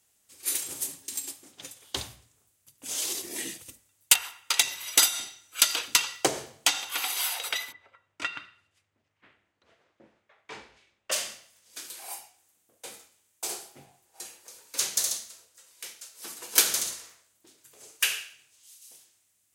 Kitchen Sounds - Clattering and Soup in the microwave
Clattering about in the kitchen drawer to get spoons out.
Getting a bowl out.
Shaking a carton of soup up, ripping the top off and pouring it into a bowl.
Tapping the carton to get the rest out and then throwing it into the pedal bin.
Opening the microwave door, putting the bowl of soup in, tapping out the numbers and then turning the microwave on.
Beeps at 1:50 to signal the end then open the door again.
Natural kitchen ambience.
Open, Natural, Ambience, Pedal, Spoon, Utensils, Shaking, Soup, Bin, Kitchen, Foley, Bowl, Microwave, Close, Cooking, Carton, Liquid, Beeps, Clattering